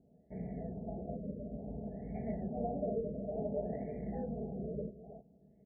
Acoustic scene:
crowded indoor